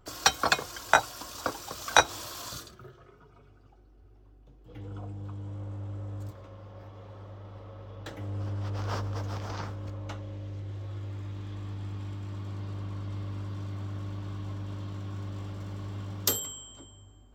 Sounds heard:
cutlery dishes, microwave, running water